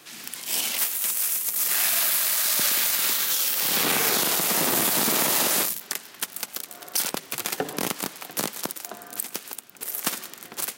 Glad wrap sound recordings